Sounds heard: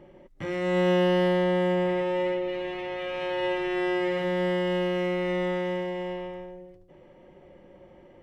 bowed string instrument, musical instrument, music